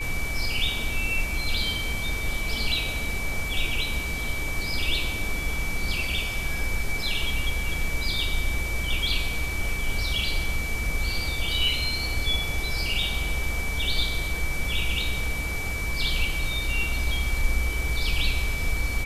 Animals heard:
Black-throated Green Warbler, Eastern Wood pewee, Hermit Thrush, Red-eyed Vireo